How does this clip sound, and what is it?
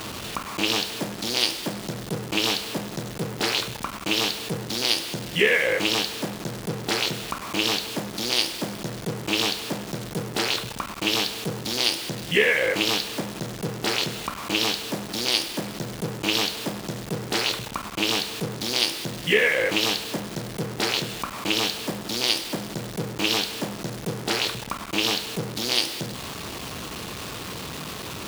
138-fart fart yeah
A fart + some farts loop 138 bpm..
farts, funny